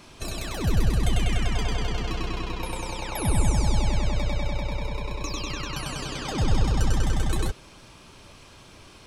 fx made on the korg DM with no processing afterwards